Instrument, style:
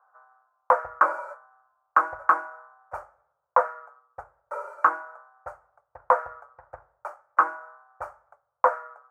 drum kit, funk